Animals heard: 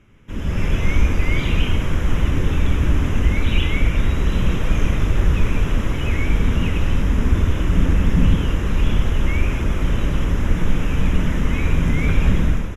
American Robin, Black-throated Green Warbler, Eastern Wood pewee, Red-eyed Vireo, Tufted Titmouse